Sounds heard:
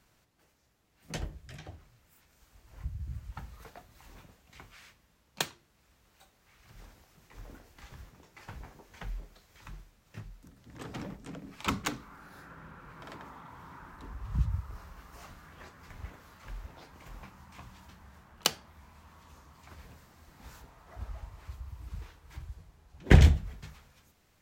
door open close, footsteps, light switch, window open close